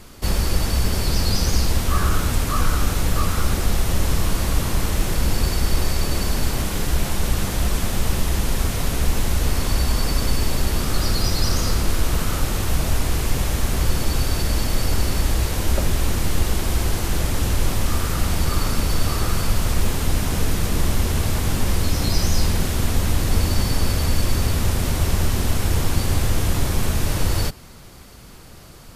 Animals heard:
American Crow, Black-throated Green Warbler, Dark-eyed Junco, Magnolia Warbler